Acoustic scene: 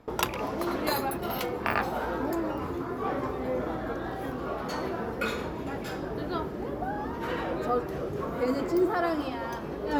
restaurant